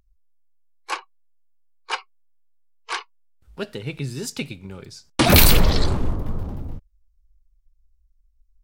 I Recored My New Analog Clock That Was Gifted From My Mom.
Recored On A Shure MV88+
analog-clock, bomb, clock, tic, tick, ticking, ticks, tick-tock, time, tock